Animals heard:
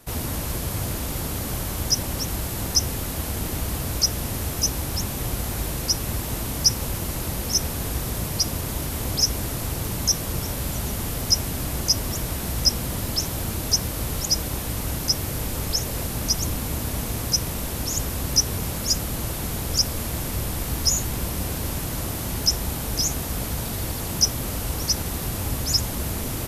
White-crowned Sparrow